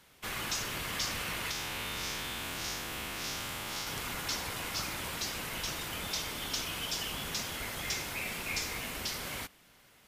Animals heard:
Northern Double-collared Sunbird